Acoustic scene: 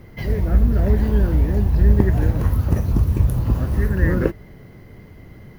park